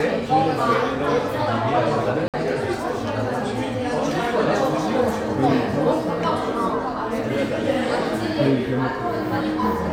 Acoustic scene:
crowded indoor